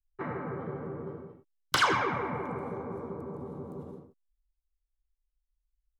Ben Burtt style retro laser gun blast made from hitting a long fence wire. This recording is unprocessed so you can shape it how you want.
gun, retro, sci-fi, sound-effect